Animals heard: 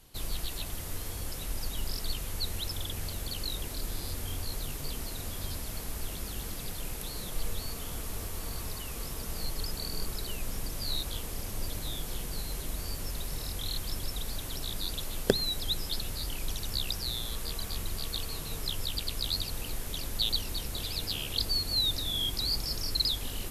Eurasian Skylark